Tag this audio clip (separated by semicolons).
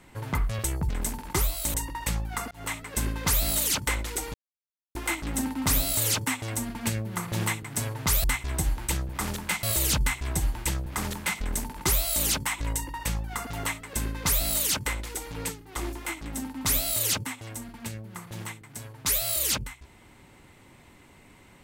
bass; beat; dance; drum; electro; hard; loop; techno; trance